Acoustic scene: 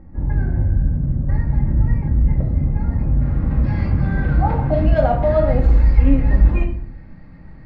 car